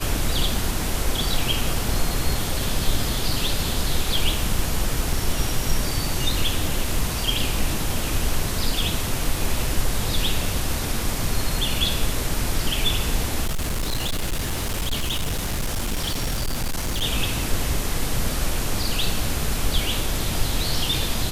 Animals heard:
Black-throated Green Warbler, Ovenbird, Red-eyed Vireo